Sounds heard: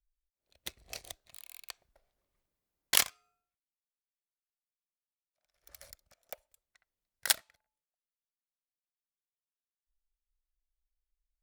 camera, mechanisms